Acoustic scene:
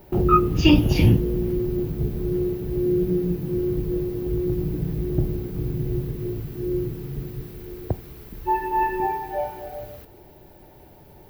elevator